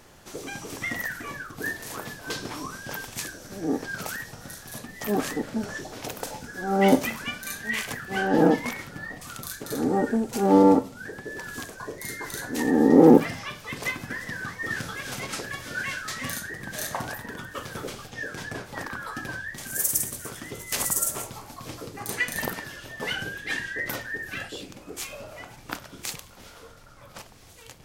Ambiance sonore réalisé le 20 mars 2013 par la classe de Jérôme Euphrosine au Lycée Français de Barcelone avec l'intervenant de musique José Carrasco.
animals, storm, Jungle, rain